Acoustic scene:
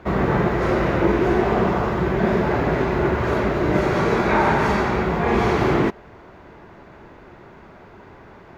restaurant